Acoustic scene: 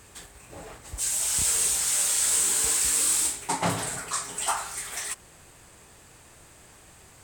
restroom